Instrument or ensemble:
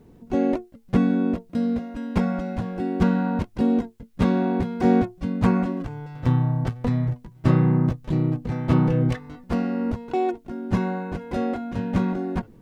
acoustic guitar